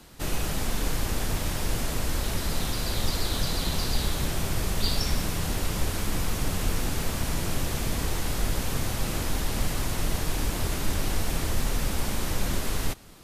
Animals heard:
Acadian Flycatcher, Ovenbird